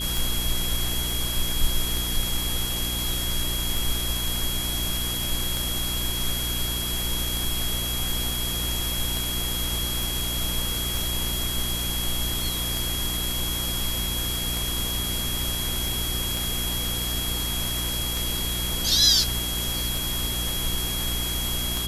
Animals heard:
Hawaii Amakihi